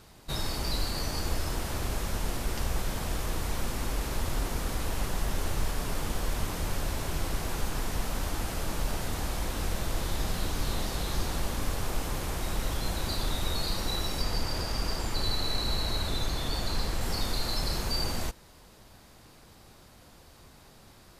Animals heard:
Ovenbird, Winter Wren